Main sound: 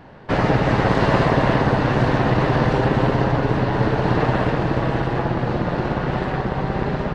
helicopter